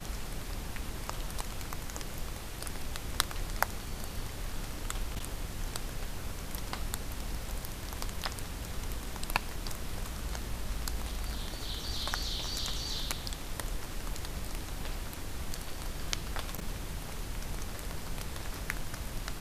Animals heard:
Black-throated Green Warbler, Ovenbird